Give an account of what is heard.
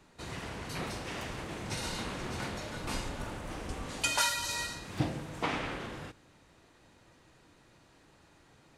Tokyo Construction Site
Recording of an active construction site in the Ginza area of Tokyo.
Perhaps because it is Japan, the construction workers work silently, without a voice heard or a radio played.
Mini-disc